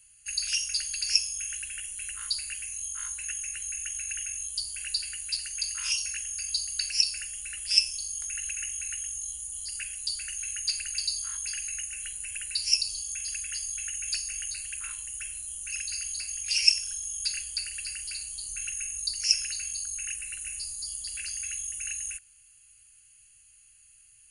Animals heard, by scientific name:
Dendropsophus minutus, Dendropsophus nanus, Leptodactylus podicipinus, Scinax fuscovarius